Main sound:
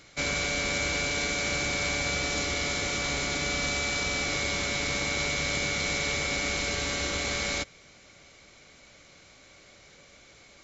pump